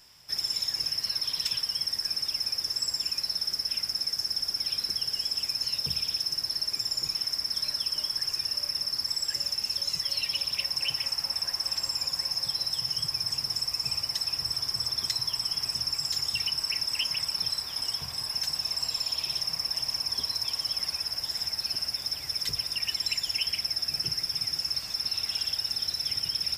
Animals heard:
Common Bulbul, Rattling Cisticola